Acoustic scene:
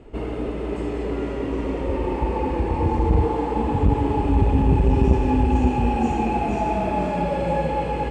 subway station